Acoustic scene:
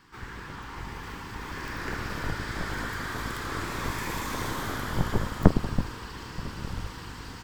street